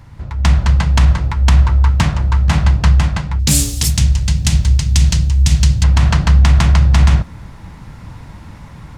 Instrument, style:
drum kit, jazz